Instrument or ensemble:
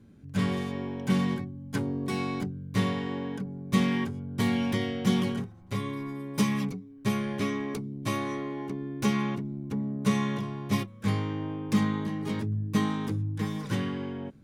acoustic guitar